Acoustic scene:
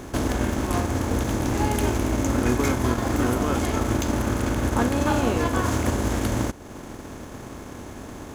crowded indoor